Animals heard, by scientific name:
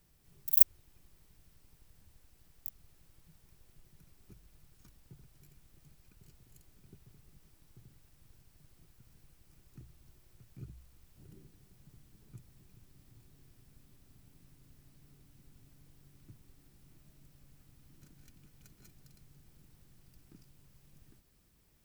Metrioptera brachyptera